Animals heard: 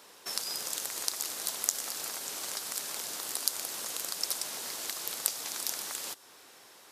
Black-throated Green Warbler